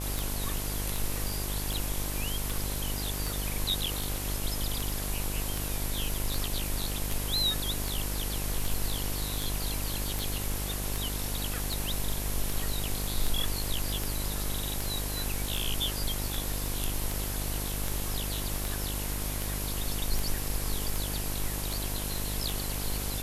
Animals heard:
Erckel's Francolin, Eurasian Skylark, Hawaii Amakihi